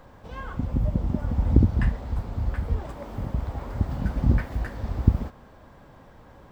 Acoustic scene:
residential area